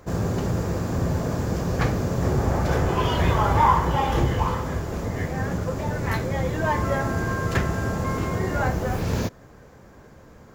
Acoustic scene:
subway